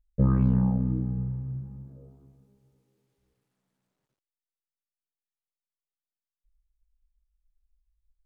An evolving bass/pad I patched using subtractive synthesis. Convolution reverb added as well as some subtle distortion and post synth filtering. Please give me a mention if you use this :-)